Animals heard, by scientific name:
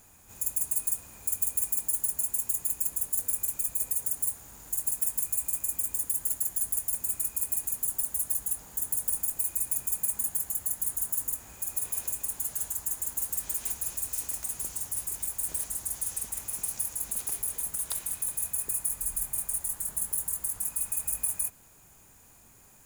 Tettigonia viridissima